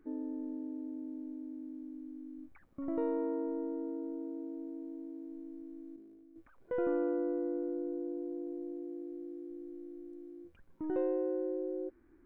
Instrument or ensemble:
electric guitar